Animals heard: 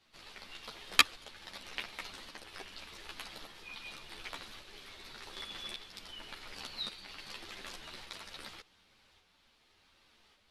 Apapane, Iiwi